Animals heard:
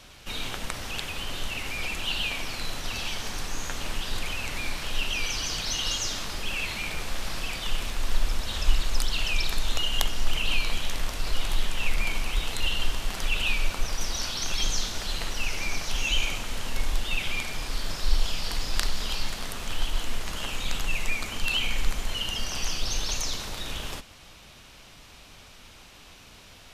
American Robin, Black-throated Blue Warbler, Chestnut-sided Warbler, Ovenbird, Red-eyed Vireo